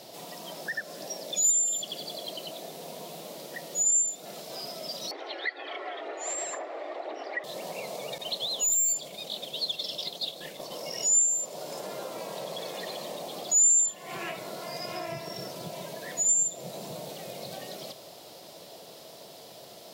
high pitched (7 Khz) call of a bird species unknown to me. Recorded inside the scrub that surrounds a temporary pond in Doñana National Park. Bee-eaters, flies, and wind on shrubs in BG, / sonido agudisimo de una especie de pájaro que no conozco, grabado dentro del matorral que rodea a una laguna temporal, Doñana